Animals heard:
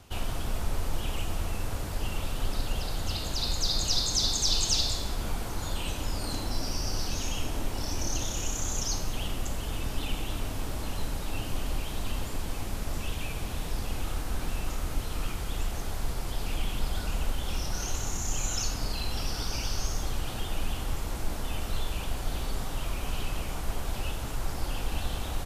Black-throated Blue Warbler, Blackburnian Warbler, Northern Parula, Ovenbird, Red-eyed Vireo